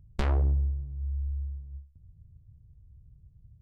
SYNTH BASS 0106
SYNTH BASS SAW
saw, bass, synth